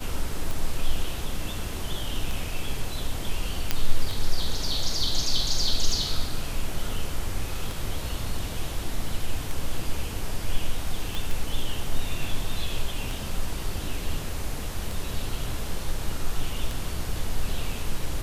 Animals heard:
American Robin, Blue Jay, Ovenbird, Red-eyed Vireo